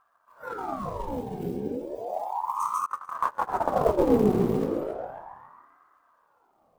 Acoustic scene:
elevator